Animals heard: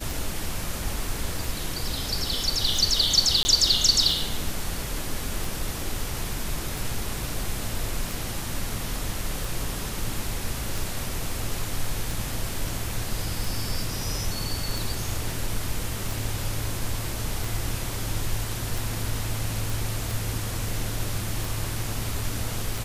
Black-throated Green Warbler, Ovenbird